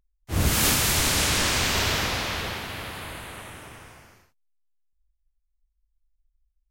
By request. A whoosh. 2 in a series of 7 - more slow and steadyI took a steady filtered noise waveform (about 15 seconds long), then added a chorus effect (Chorus size 2, Dry and Chorus output - max. Feedback 0%, Delay .1 ms, .1Hz modulation rate, 100% modulation depth).That created a sound, not unlike waves hitting the seashore.I selected a few parts of it and added some various percussive envelopes... punched up the bass and did some other minor tweaks on each.Soundforge 8.
effect, electronic, fm, soundeffect, synth, whoosh